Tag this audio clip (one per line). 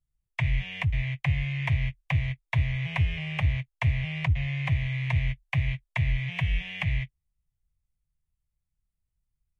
fruityloops
beat